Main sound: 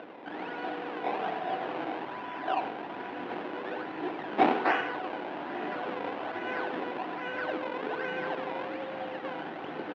mosquito